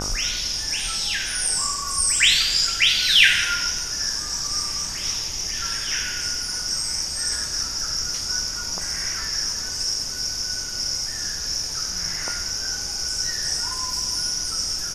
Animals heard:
Dusky-throated Antshrike, Screaming Piha, Thrush-like Wren, White-throated Toucan